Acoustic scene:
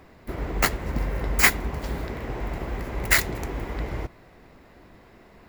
residential area